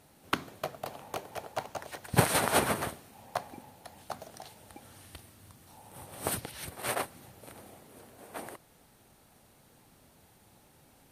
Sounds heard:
keyboard typing